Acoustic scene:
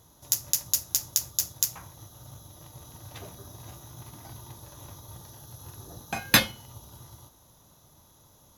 kitchen